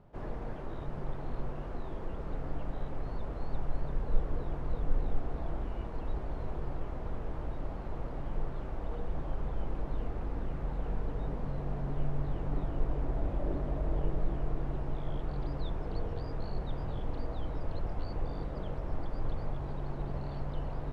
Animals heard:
Erckel's Francolin, Eurasian Skylark